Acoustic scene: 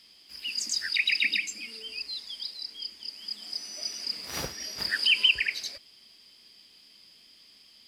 park